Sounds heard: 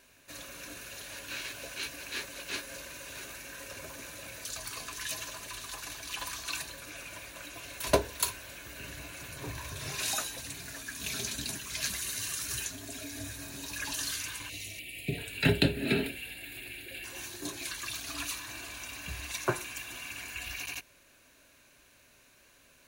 cutlery dishes, running water